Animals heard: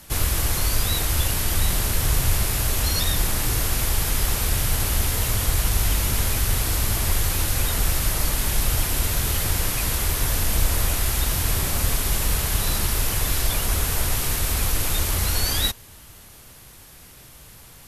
Hawaii Amakihi